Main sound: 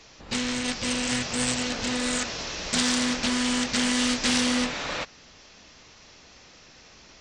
slide rail